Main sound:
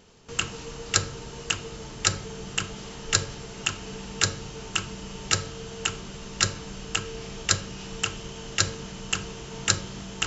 valve